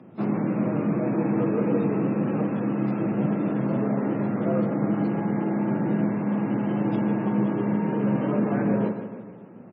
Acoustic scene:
subway